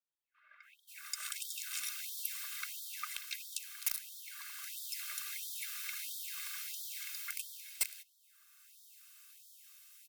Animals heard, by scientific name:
Poecilimon jonicus